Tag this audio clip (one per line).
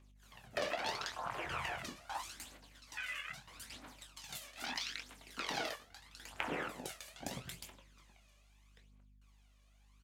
food
serving
cat